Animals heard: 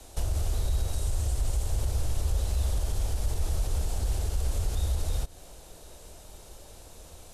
Eastern Wood-Pewee